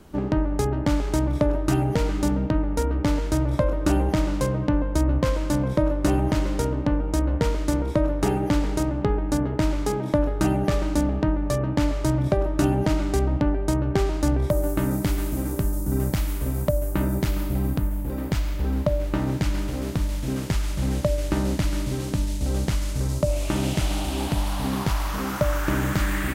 love technohouse & peace.
Synths: Ableton live,Silenth1,Massive,Synth1
rave, peace, loopmusic, synth, dance, electro, beat, sound, ambient, techno, love, bass, effect, sequence, trance, fx, loop, space, house, club, pad, melody, music, electronic, progression, technohouse